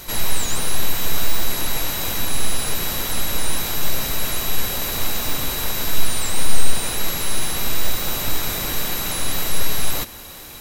PCM Unplugged Microphone Jack Noise Recording
Recording of noise produced by unplugged microphone jack on my computer. Weird whistle sound moving from 6.5 kHz to 15 kHz randomly with pink noise on background. Removed DC part of the sound and normalised with Audacity. Sound was cut to make it loopable.
Please make sure to mention me in credits.